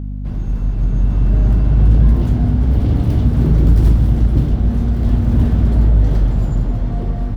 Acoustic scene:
bus